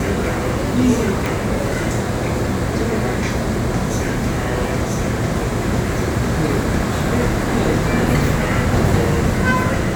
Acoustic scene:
crowded indoor